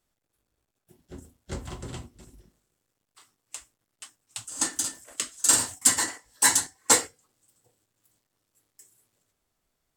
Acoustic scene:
kitchen